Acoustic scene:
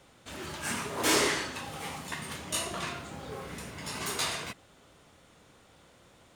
restaurant